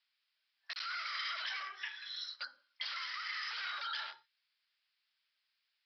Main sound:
cough